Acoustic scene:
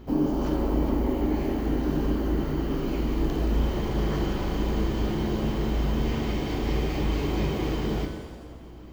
street